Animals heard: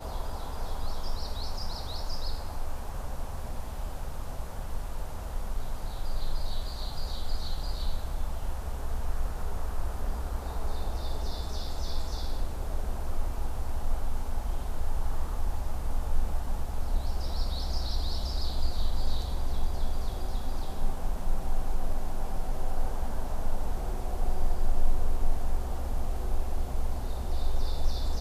Common Yellowthroat, Ovenbird